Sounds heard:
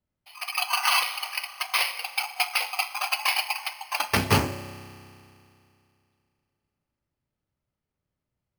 cutlery dishes